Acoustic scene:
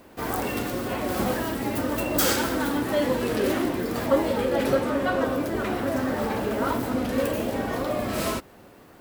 crowded indoor